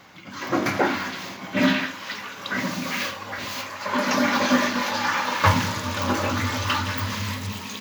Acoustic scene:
restroom